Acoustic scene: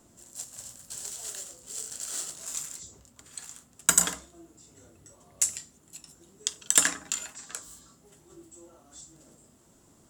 kitchen